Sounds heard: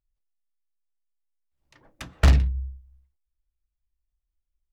slam, thump and thud, door, domestic sounds and home sounds